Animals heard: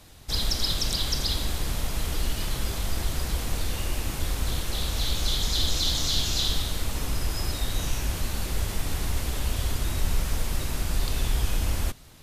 Black-throated Green Warbler, Ovenbird